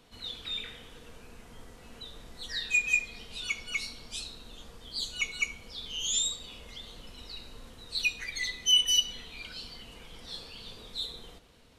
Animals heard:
Apapane, Iiwi, Omao